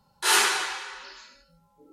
Bonks, bashes and scrapes recorded in a hospital at night.